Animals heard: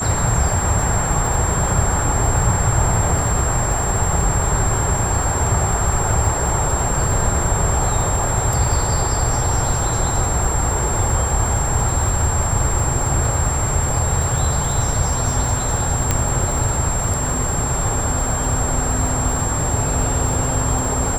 American Goldfinch